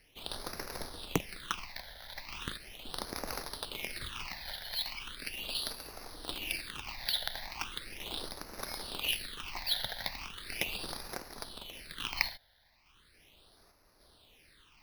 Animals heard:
Iiwi, Omao